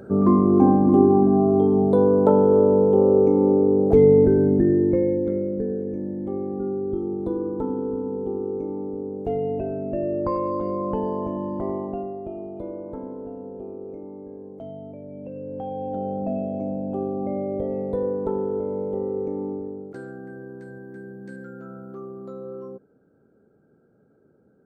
Per Adele
music, nephew, soft